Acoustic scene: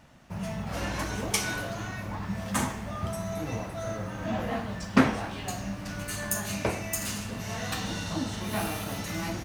restaurant